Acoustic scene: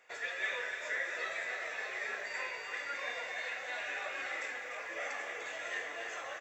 crowded indoor